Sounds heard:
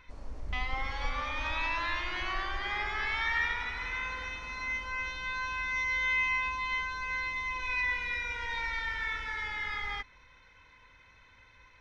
alarm